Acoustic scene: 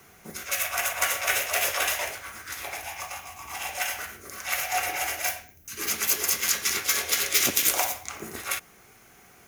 restroom